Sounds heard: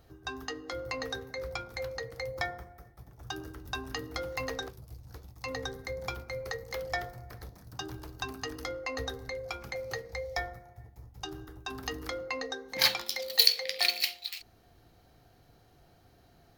keyboard typing, keychain, phone ringing